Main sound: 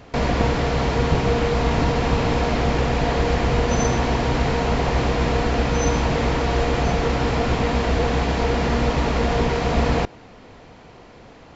fan